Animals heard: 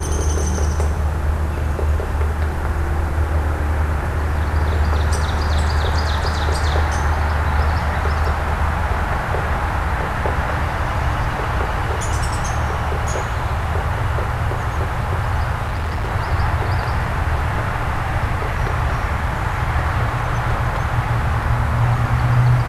Common Yellowthroat, Downy Woodpecker, Ovenbird